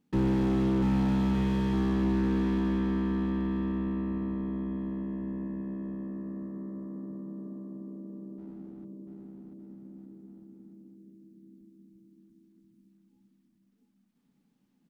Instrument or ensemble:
harpsichord